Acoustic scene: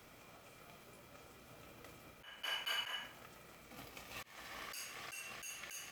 kitchen